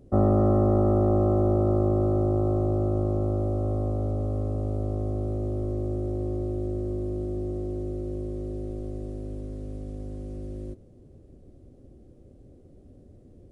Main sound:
piano